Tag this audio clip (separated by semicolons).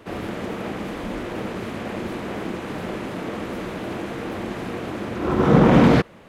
machine; field-recording; industrial